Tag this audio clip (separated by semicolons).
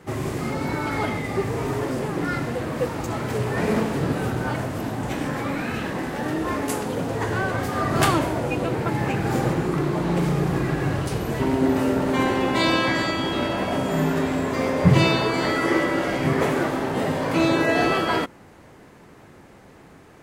ambience; atmosphere; catholic; crowd; field-recording; indoor; mass; music; new-year; people; Philippines; priest; religion; religious; singing; song; soundscape; speaker; voices